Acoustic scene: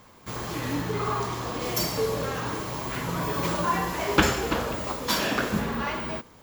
cafe